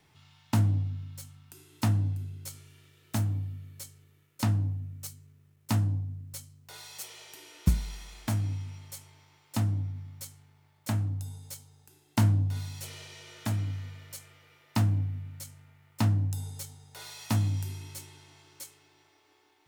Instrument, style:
drum kit, rock